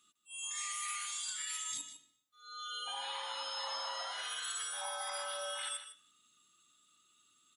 Glitchy-Razor SFX
Mastered mini collection of glitchy sounds processed on MaxMSP from an electric guitar feedback timbre-like sound.
glitchy, razor, sfx, sci-fi